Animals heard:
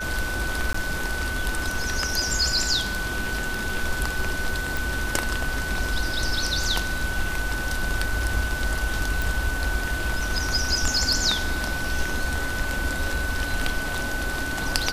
Black-throated Blue Warbler, Chestnut-sided Warbler